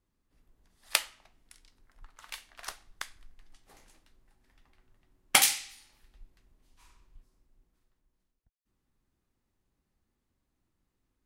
loading and shooting with an air gun